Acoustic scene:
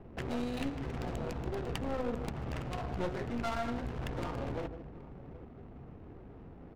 crowded indoor